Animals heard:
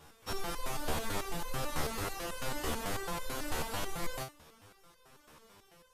Green-tailed Towhee, Western Tanager, Yellow-rumped Warbler